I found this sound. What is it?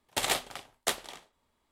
DVD on floor
Multiple DVD Shells dropped to floor / on the ground